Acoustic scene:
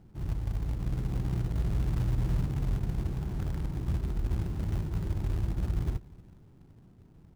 car